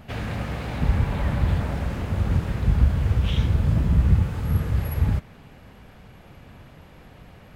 date: 2011, 30th Dec.
time: 11:00 AM
gear: Zoom H4 + Rycote MINI Windjammer
place: Castellammare del Golfo (Trapani)
description: Recording of the passage of people and small vehicles on the dock of the port of Castellammare. Registration is very windy and in the foreground you can hear the sound of small boats go by. Vehicles of sea and land are mixed together.
Trapani, Castellammare-del-golfo, wind, harbor, people-speaking, boats, rural, marina